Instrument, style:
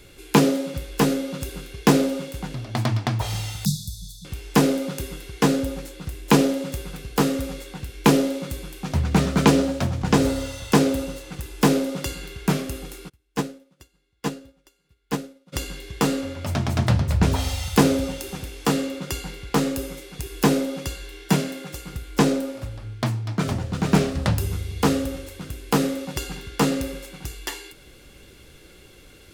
drum kit, rock